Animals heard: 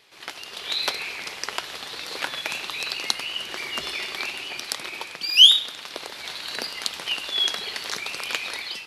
Apapane, Iiwi, Omao, Red-billed Leiothrix